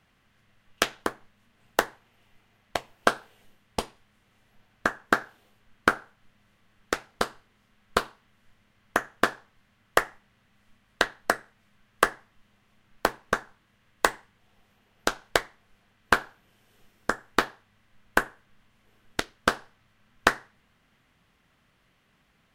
Clapping hands
Rhytmic clapping of hands
Recorded with Zoom H1 with rycote windscreen
Manual level
LoCut OFF
claps, group, hand, smack